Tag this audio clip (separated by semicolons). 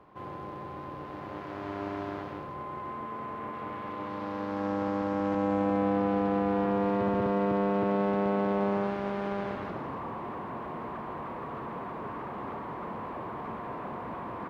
analog; comms; communication; digital; distorted; distortion; electronic; field-recording; garbled; government; military; morse; noise; radar; radio; receiver; signal; soundscape; static; telecommunication; telegraph; transmission; transmitter